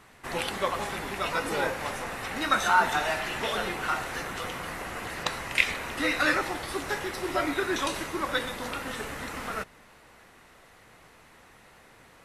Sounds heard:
conversation, speech, human voice